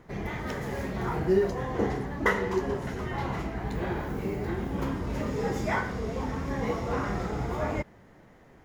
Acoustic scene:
crowded indoor